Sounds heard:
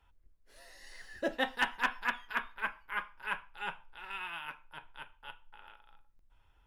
laughter, human voice